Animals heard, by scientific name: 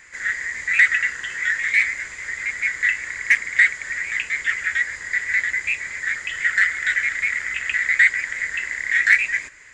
Boana bischoffi, Sphaenorhynchus surdus